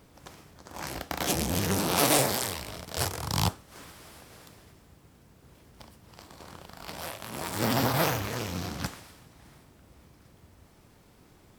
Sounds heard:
zipper (clothing), domestic sounds and home sounds